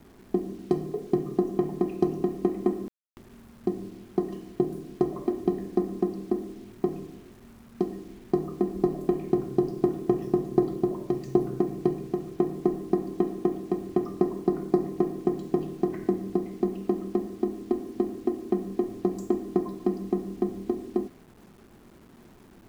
A drain after a water flow: The water seems to build up a physical-mechanic surface tension kept mass in the tube, opens and closes this bubble-entity producing a specific rhythm in the plughole resp. the drainage pipe. It pulses with various plops and splashs, starts off with a firework kind of beat but then one hears a differentiated rhythm of 4-strokes sequences with slugs before these etc. getting slower. Many minutes later it ends (beyond this track). The (hearable) cut is just the censorship of a small abortive piece -- left in to document the recording as recording.
drainage, rhythmic, drain, pulse, water, tube